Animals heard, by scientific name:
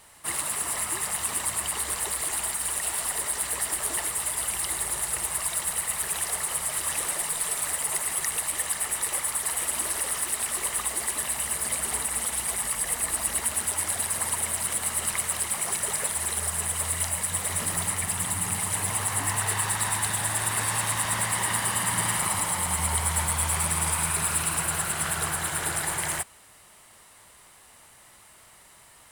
Tettigonia cantans